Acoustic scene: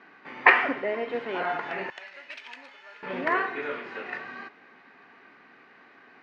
cafe